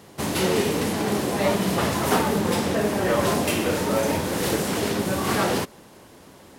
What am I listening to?
People are shopping in a supermarket. You hear plastic bags, the beeping of the cash register, people talking, someone is handling boxes.
Recorded in Köniz, Switzerland at a Migros.